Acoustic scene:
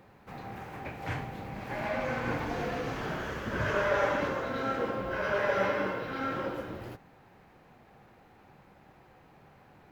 subway